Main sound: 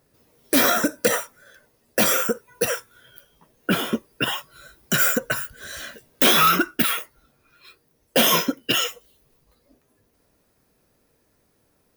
cough